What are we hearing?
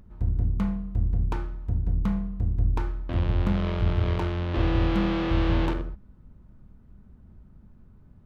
Tribal Sci-Fi
What was originally supposed to be a sci-fi track, ended up with a tribal drum loop which I couldn't remove, though might as well complete it. So this is the next entry, and temple run\boss-battle esque upload. Hope you enjoy.
As always, I offer free edits to my tracks and open for commissions.
predator, choir, drums, combat, guitar, army, chorus, Scifi, heavy, industrial, run, alien, action, boss-music, horror, music, jungle, boss, suspense, medieval, war, loop, battle, Tribal, danger, Sci-Fi, adventure, metal, explore, thriller